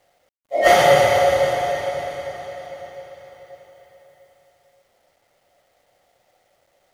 resonating sound with no attack, used to announce a title of a place